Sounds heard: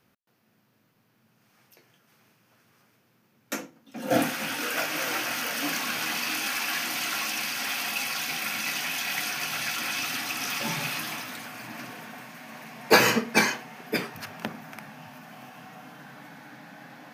toilet flushing